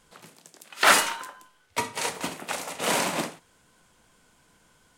Working with shovel
working-with-shovel, shovel, recording, working, field